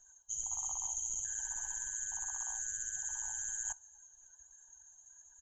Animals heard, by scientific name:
Phyllomedusa sauvagii